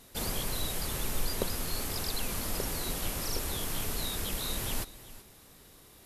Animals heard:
Eurasian Skylark